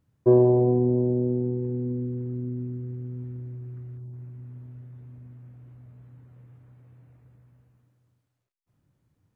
single string plucked medium-loud with finger, allowed to decay. this is string 7 of 23, pitch B2 (124 Hz).
acoustic, flickr, guzheng, kayageum, kayagum, koto, pluck, string, zheng, zither